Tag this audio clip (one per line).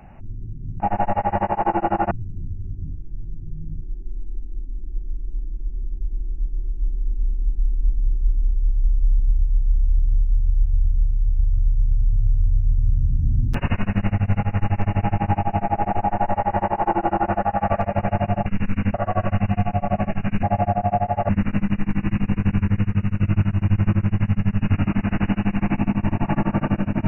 psychotherapy
relaxation